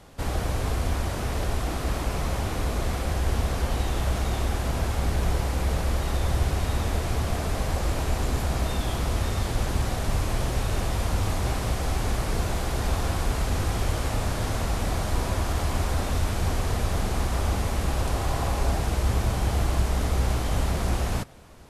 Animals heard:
Blue Jay